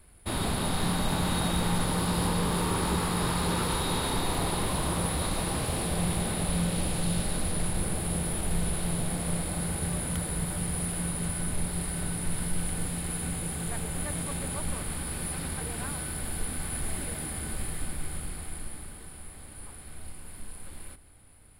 Valencia Manises airport departure 2- outside the plane and getting on
On the airport runway waiting to get on the airplane. The engines of the airplane and other crafts can be heard. Then there is the entrance to the cabin and the cabin ambiance when people are seating and placing their luggage
Recorded with binaural head-worn microphones soundman okm